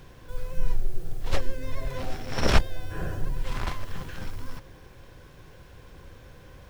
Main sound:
mosquito